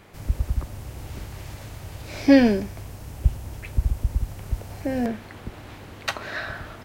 Female voice - cartoon - huh / question / aham
Repeated muttering, aha's and hm's and aaaa's, female voice. Recorded with a camera, so it has some noise in the background, but it can be easily edited. Enjoy!